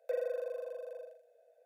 SonoKids-Omni 26
A collection of 27 samples from various sound sources. My contribution to the Omni sound installation for children at the Happy New Ears festival for New Music 2008 in Kortrijk, Belgium.
happy-new-ears, sonokids-omni